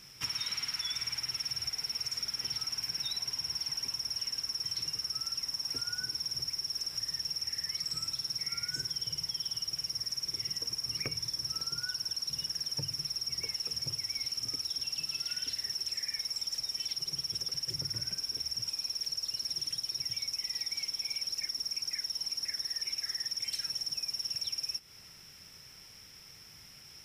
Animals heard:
Red-backed Scrub-Robin